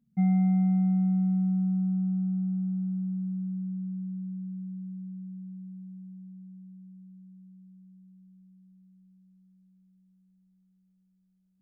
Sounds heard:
mallet percussion, percussion, musical instrument, music